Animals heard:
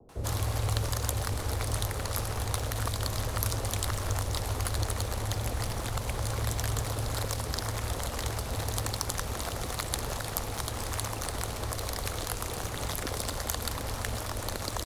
Canada Goose